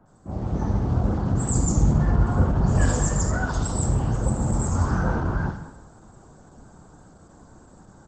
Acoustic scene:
residential area